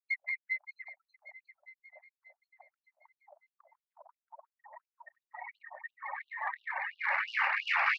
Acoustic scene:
street